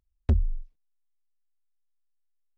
SemiQ kicks 4.
A small mini pack of kicks drum kick kit
beat, drum, drums, hit, kick, kit, percussion